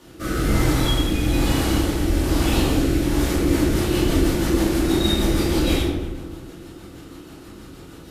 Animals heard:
American Crow, Hermit Thrush, Red-eyed Vireo